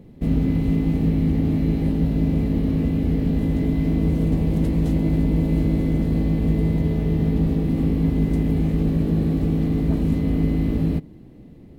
Boeing 767 take-off from Heathrow Airport (internal - business class)
Sound recorded of a Delta Airlines Boeing 767 taxiing and taking off from Heathrow Airport. Internally - recorded from a seat in business class (oo posh!)
767, aircraft, airplane, boeing, flight, internal, jet, plane, take-off